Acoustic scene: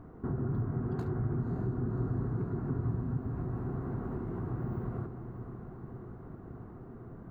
car